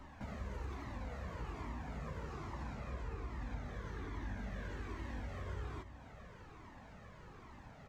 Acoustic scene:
street